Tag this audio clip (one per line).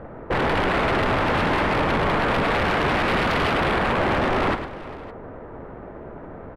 sky
aircraft
jet
foley
noise